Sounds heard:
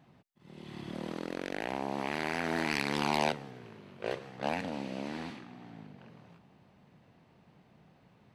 motorcycle, motor vehicle (road), vehicle